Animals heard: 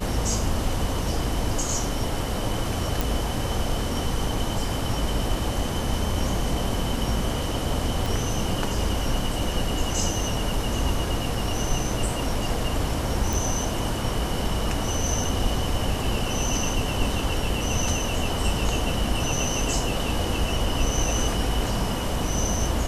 Rufous-capped Warbler